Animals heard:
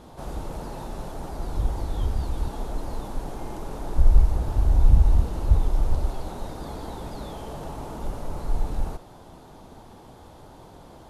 Red-winged Blackbird